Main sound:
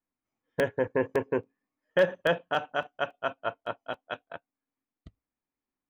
laughter